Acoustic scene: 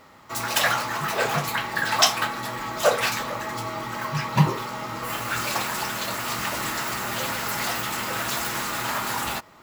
restroom